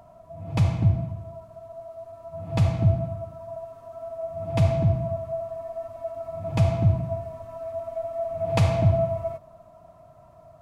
Tension/Horror -- Drumbeats
Composed in MuseScore, synths added with LMMS, additional sound done with Audactiy.
Starts out with bass drums, progresses to synths held on one note, then snares. Double Bass creates rising tension. For bone-clicking sound effects, I just shook a handful of pencils. Cymbals at the end for final climax of the sound.
Released to general public with permission of its creator.
anxiety, anxious, ascending, drama, dramatic, drums, film, horror, increasing, scary, sinister, stinger, suspense, tension, thrill